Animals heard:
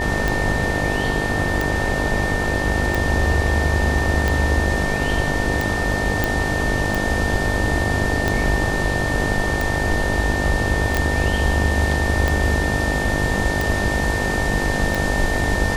Great Crested Flycatcher